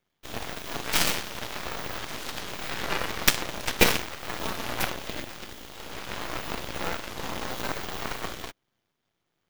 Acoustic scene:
cafe